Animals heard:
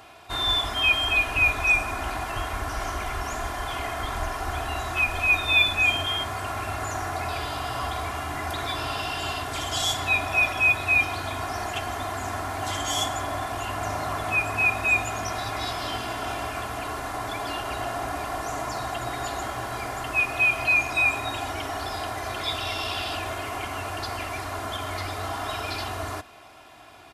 Black-capped Chickadee, Common Grackle, Gray Catbird, Red-winged Blackbird, Tufted Titmouse